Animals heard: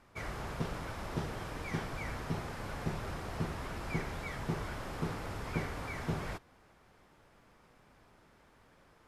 Black-chested Jay